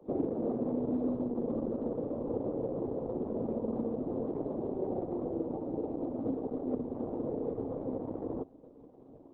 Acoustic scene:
bus